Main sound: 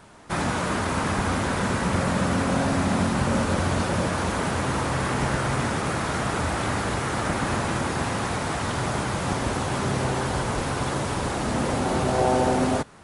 rooster crow